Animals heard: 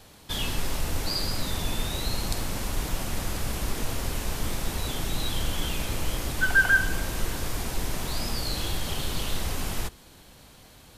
Blue Jay, Eastern Wood pewee, Mourning Warbler, Veery